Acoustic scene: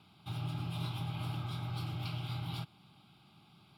restroom